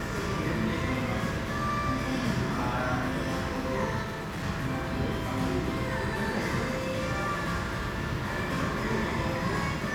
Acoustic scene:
cafe